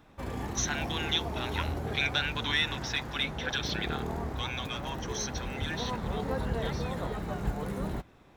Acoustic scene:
street